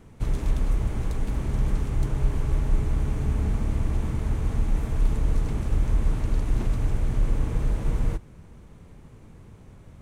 school bus or coach truck int driving medium speed4
speed, or, truck, school, bus, driving, medium, int, coach